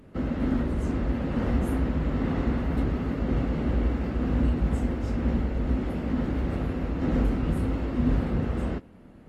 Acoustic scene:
subway